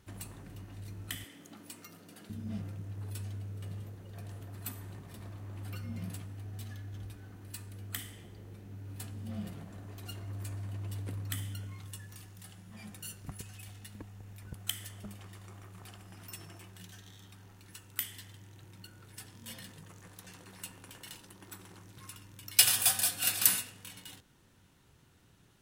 Incredible Machine Sound / Atmo / Squeks / Robot
A Machine created by an artist recorded for five minutes.,